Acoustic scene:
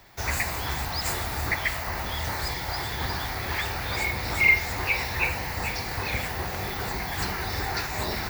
park